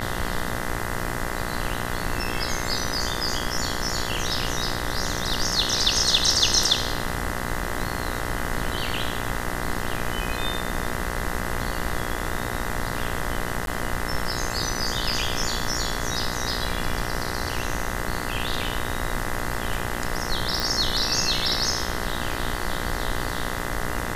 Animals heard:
Black-throated Blue Warbler, Common Yellowthroat, Eastern Wood pewee, Indigo Bunting, Ovenbird, Red-eyed Vireo, Wood Thrush